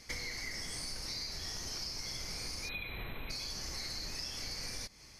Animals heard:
Buff-throated Woodcreeper, Gray Antwren, Hauxwell's Thrush, Spot-winged Antshrike